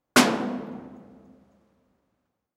Recordings of different percussive sounds from abandoned small wave power plant. Tascam DR-100.
industrial, metal, hit, fx